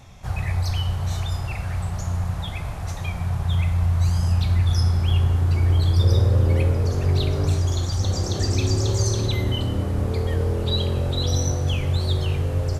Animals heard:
Gray Catbird, Ovenbird